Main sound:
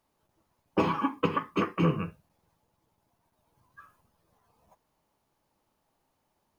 throat clearing